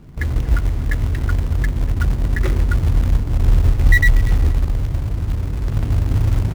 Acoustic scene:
car